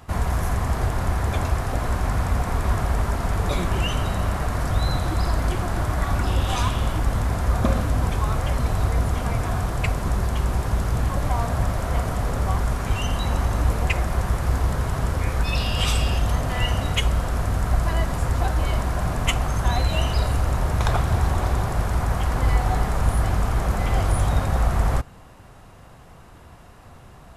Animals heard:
Common Grackle, Eastern Phoebe, Red-winged Blackbird, unidentified bird